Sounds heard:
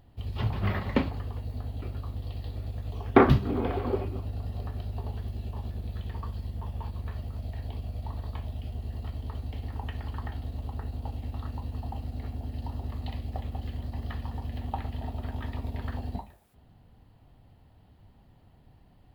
coffee machine, cutlery dishes